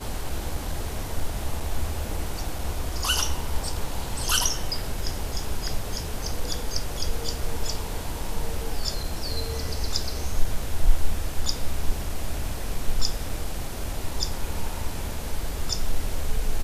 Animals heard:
Black-throated Blue Warbler, Downy Woodpecker, Mourning Dove